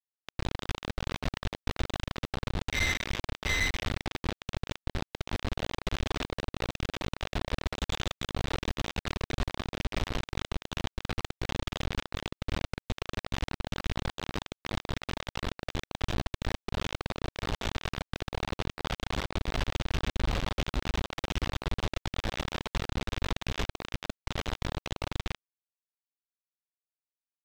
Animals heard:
Blue Jay, Purple Finch, Red-eyed Vireo, White-throated Sparrow